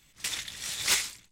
LEGO Pour 2
Pouring out a bag of LEGO bricks on a table
LEGO, toy, fall, brick, pour, bag, drop, plastic, click